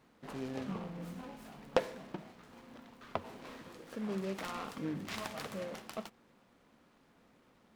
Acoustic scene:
crowded indoor